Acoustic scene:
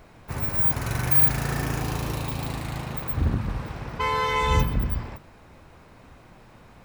street